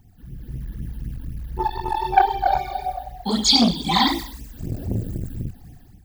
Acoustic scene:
elevator